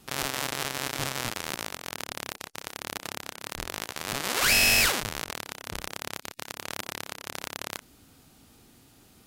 Engine sound from circuit bent toy
circuit, bending, circuitbending